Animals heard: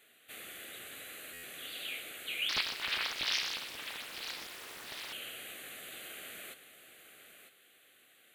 Blue-headed Vireo, Scarlet Tanager